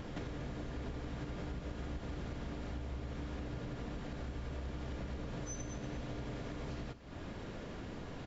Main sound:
fan